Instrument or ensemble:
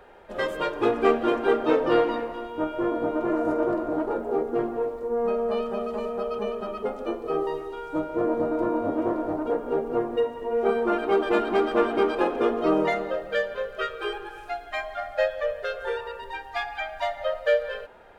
wind octet